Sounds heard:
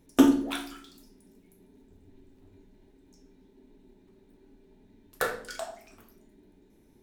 splash and splatter, liquid